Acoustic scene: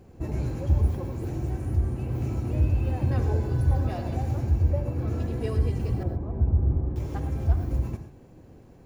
car